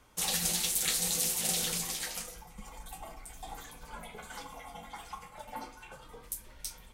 Household sequence: Door open and close, tap running, dishes in sink, shower, drain.